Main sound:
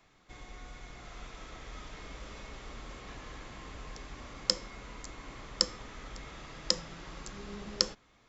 valve